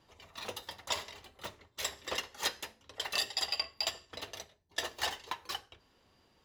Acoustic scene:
kitchen